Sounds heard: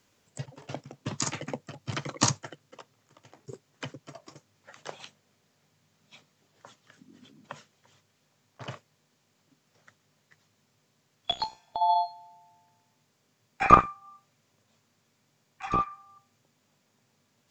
keyboard typing, phone ringing